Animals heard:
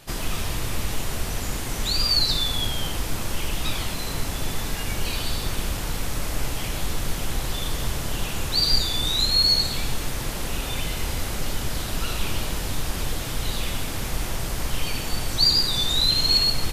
Black-capped Chickadee, Black-throated Green Warbler, Blackburnian Warbler, Blue-headed Vireo, Brown Creeper, Eastern Wood pewee, Ovenbird, Red-eyed Vireo, Wood Thrush, Yellow-bellied Sapsucker